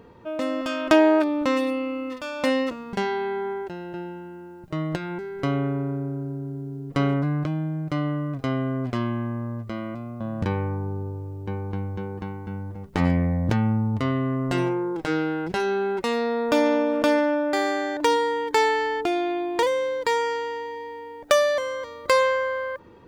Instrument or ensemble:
acoustic guitar